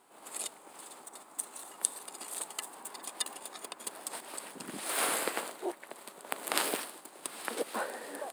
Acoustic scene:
street